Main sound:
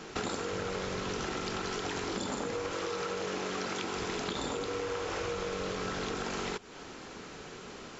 pump